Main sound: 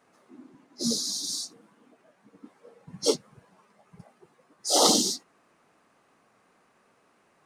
sigh